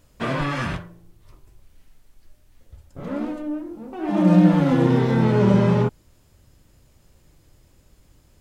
mirror wet hand squeak squeal creak
Playing around with a mirror and a wet hand wipe smearing about it.
glass, mirror, smear, smearing, swipe, wipe